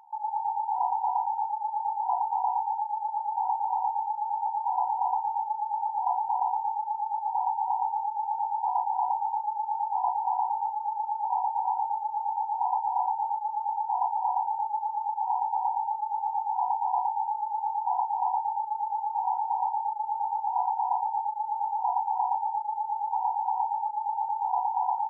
See the description on my previous Iteration Project packs to understand how the sound generation process works.
The starting point for this iteration project is the sound:
I have analyzed the sound and found that it is centered around 855.84Hz.
Used AudioPaint Parameters
Left channel - saturation
Right Channel - hue
Sine wave
Quadratic interpolation
30s duration
Min freq: 0
Max Freq: 2x856 = 1712
Linear Scale
computer, conversion, image, image-to-sound, iteractive, iteration, picture, processed, sound-to-image, synthetic